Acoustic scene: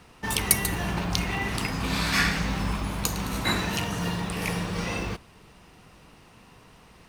restaurant